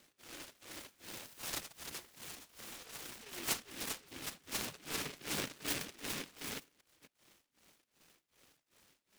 ESERBEZE Granular scape 17
16.This sample is part of the "ESERBEZE Granular scape pack 2" sample pack. 4 minutes of weird granular space ambiance. A space race.
effect, granular, soundscape, drone, reaktor, electronic, space